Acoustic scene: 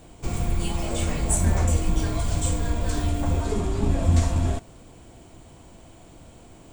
subway